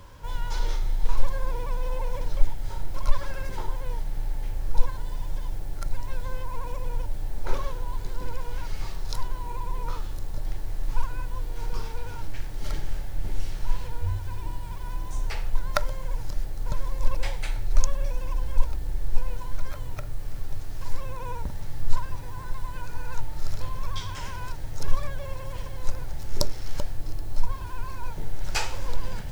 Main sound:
mosquito